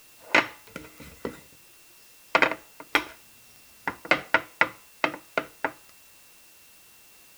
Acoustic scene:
kitchen